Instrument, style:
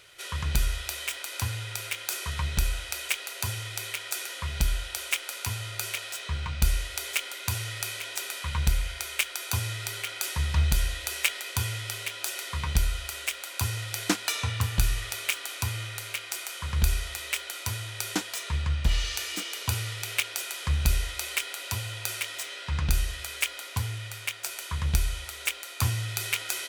drum kit, latin